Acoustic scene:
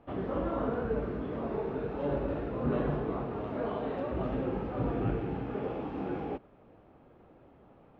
subway station